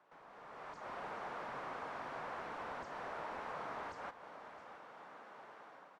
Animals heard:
unidentified bird